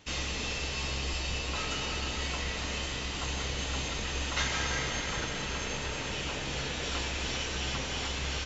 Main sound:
fan